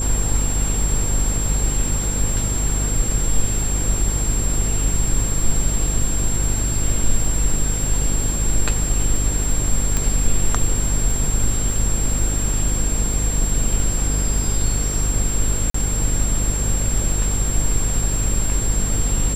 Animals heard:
Black-throated Green Warbler